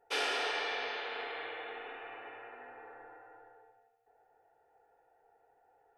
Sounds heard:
cymbal, percussion, musical instrument, music